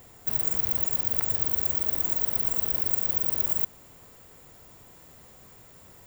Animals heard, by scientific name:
Conocephalus fuscus